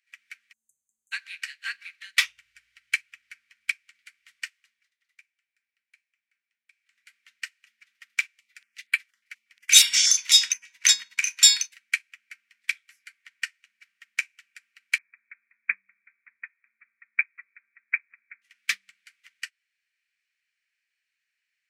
Mridangam in electroacoustic music
This is a recording made in a rehearsal session for an electroacoustic orchestra, where a mridangam is played throughout against the backdrop of an ambient soundscape of electro-acoustic orchestra.